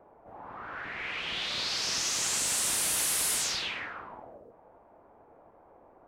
A cool white noise sweep made with Arp Odyssey analog synth.